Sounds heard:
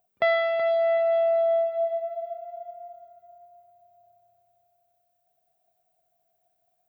guitar, plucked string instrument, musical instrument, music